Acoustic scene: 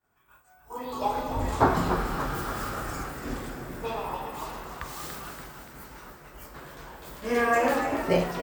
elevator